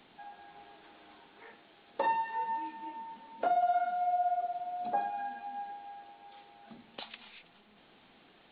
piano vell montseny3 P8170245 29-10-2010
the same than old piano 2 but with higher notes. Sometimes appears faint noises of people and a dog...
montseny3, old, piano